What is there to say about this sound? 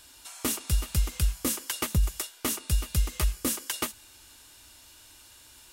A slow dnb beat @120bpm... pulse !